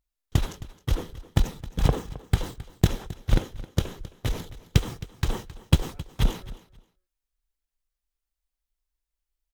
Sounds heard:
walk and footsteps